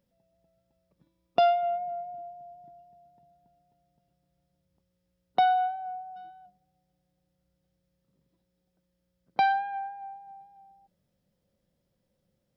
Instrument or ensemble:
electric guitar